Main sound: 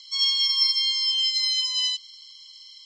crying